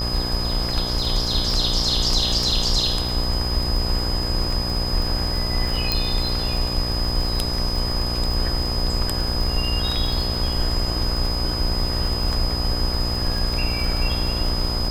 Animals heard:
Black-throated Green Warbler, Hermit Thrush, Ovenbird